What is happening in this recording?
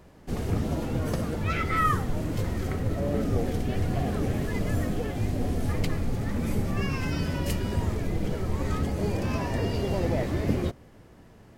100731-GCSR-playaprc-1
Beach atmosphere
Noontime wide-angle atmo of the Playa de Puerto Rico on Gran Canaria, lots of bathers, surf and the occasional boat in the background.
Recorded with a Zoom H2 with the mics set at 90° dispersion.
This sample is part of the sample-set "GranCan" featuring atmos from the island of Gran Canaria.